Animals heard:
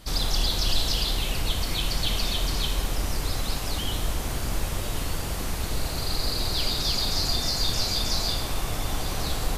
Blue-headed Vireo, Chestnut-sided Warbler, Ovenbird, Pine Warbler